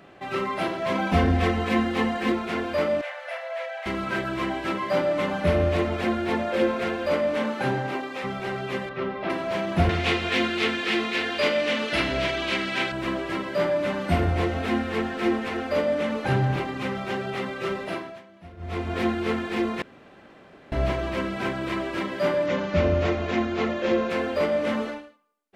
Happy Background Music Orchestra (Loop)
Genre: Happy, Orchestra
Just another orchestra experiment
background, happy, loop, music, orchestra, string, woodwinds